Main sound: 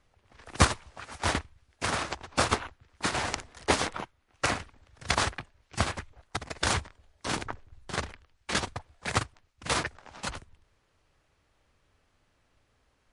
footsteps